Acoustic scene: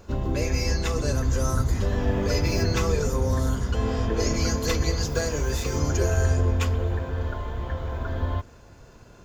car